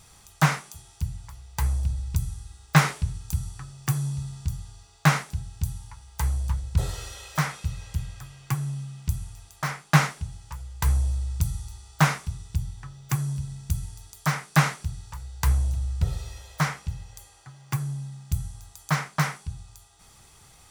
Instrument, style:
drum kit, soul